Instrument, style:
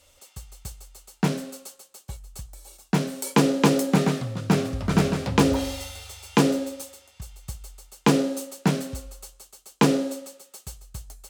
drum kit, rock